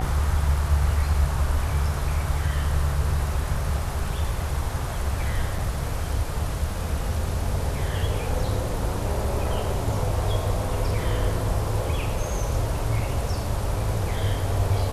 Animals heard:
Gray Catbird, Veery